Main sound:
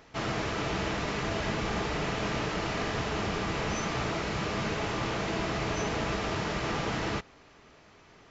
fan